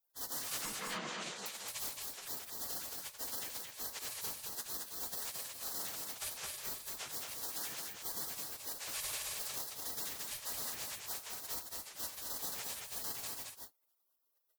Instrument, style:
drum kit, neworleans